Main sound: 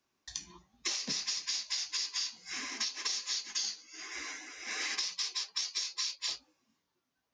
sniff